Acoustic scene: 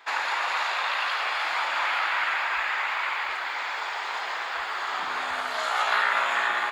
street